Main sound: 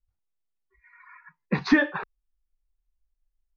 sneeze